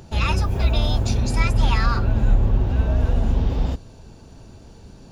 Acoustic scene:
car